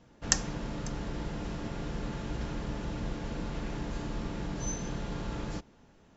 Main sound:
valve